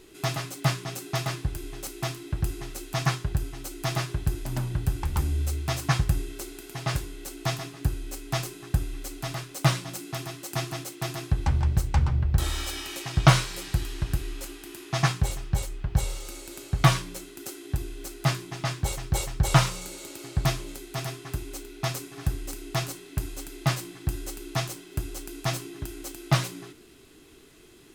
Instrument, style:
drum kit, jazz